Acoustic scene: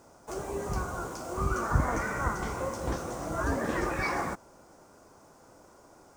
park